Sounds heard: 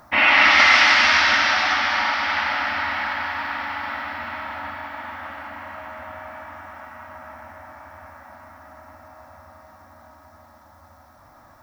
gong, percussion, musical instrument, music